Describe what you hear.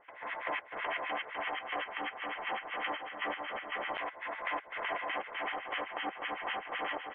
120 Sneaked Up Finally
Playing with Guitar Rig and some more FX, finally looped and even more treatment within Peak
distorted, processed, lofi, bandpassed, loop, bpm, 120